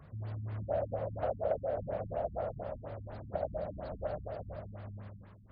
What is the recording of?
Under a bridge on the A20 autobahn near Neubrandenburg in Mecklenburg-Vorpommern (Mecklenburg-Western Pomerania). You hear cars passing by, heard as bumping sounds. Swallows are audible, who build their nests on the abutments. Recorded with an Olympus LS-11.